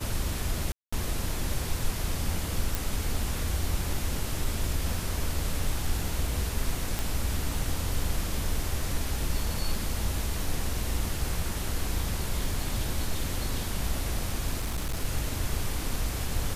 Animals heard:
Black-throated Green Warbler, Ovenbird